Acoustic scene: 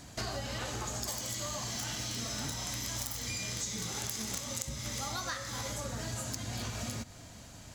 cafe